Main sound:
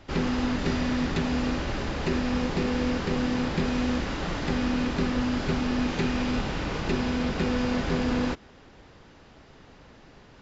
slide rail